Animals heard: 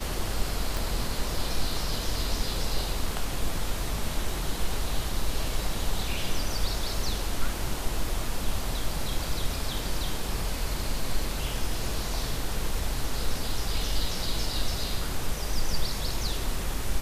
Chestnut-sided Warbler, Ovenbird, Pine Warbler